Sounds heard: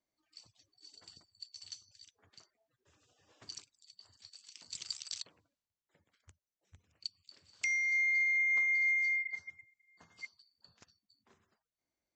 footsteps, keychain, phone ringing